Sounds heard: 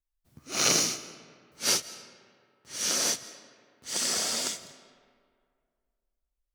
respiratory sounds